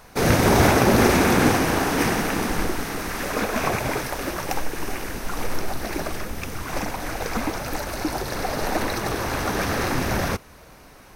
Ocean waves at Point Reyes. Edited as a loop.
Using a Sony MZ-RH1 Minidisc recorder with unmodified Panasonic WM-61 electret condenser microphone capsules. The left and right omnidirectional capsules are separately mounted in lavalier housings that allow independent placement when recording.